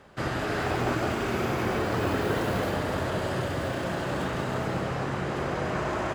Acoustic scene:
street